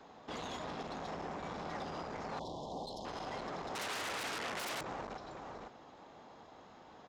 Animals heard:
Red-winged Blackbird